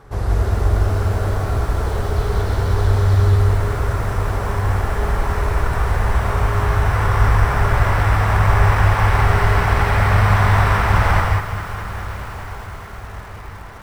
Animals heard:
Ovenbird